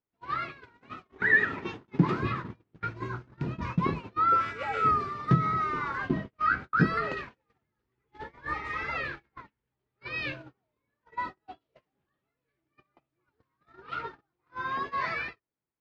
KINDERGARTEN TRAFFIC FOOTSTEPS
A kindergarten playground in Jerusalem , Israel , with some traffic and footsteps in BG . Recorded with AT822 mic , FR2LE recorder , and edited with Protools LE .
children, field-recording, hebrew, israel, kindergarten, playground